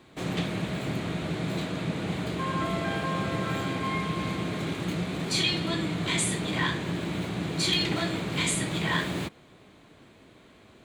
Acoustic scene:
subway